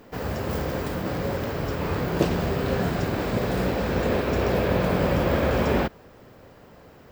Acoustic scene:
street